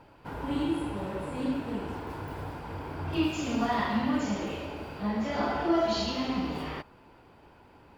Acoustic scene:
subway station